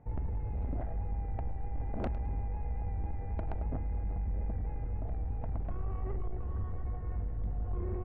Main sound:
mosquito